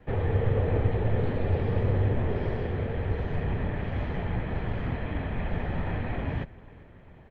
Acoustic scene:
subway